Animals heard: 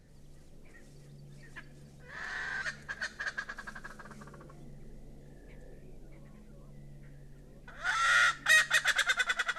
Erckel's Francolin, Hawaii Amakihi